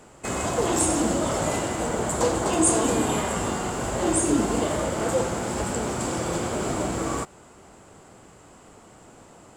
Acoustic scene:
subway station